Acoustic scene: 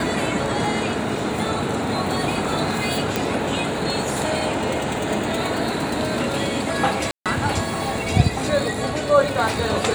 street